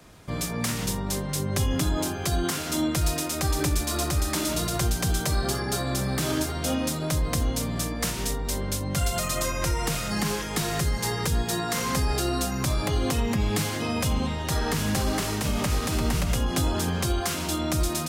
Once in a Dream 2
Nice Backing Track, Project Starter. Strings, Pipe Organ, Synth and Drums.
BPM, music, synth